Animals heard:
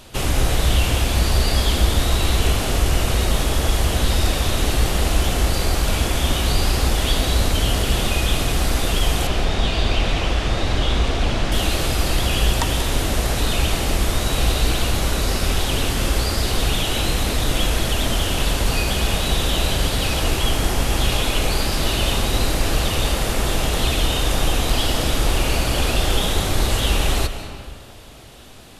Eastern Wood-Pewee, unidentified bird